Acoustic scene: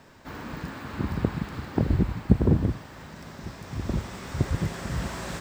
street